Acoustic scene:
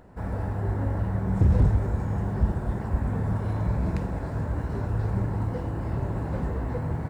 residential area